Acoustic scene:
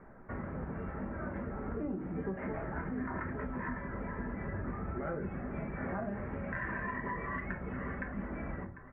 restaurant